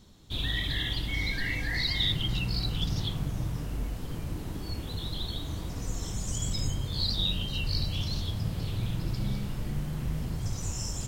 140809 Neuenburg Courtyd Morning R
Early morning in the courtyard of Neuenburg Castle, located above the German town of Freyburg on Unstrut.
Birds are singing, some light traffic from the town can be heard in the distance.
These are the REAR channels of a 4ch surround recording.
Recording conducted with a Zoom H2, mic's set to 120° dispersion.
4ch, ambiance, ambience, ambient, architecture, atmo, atmosphere, background-sound, bird, birds, castle, early, Europe, field-recording, Freyburg, Germany, morning, nature, Neuenburg, surround, traffic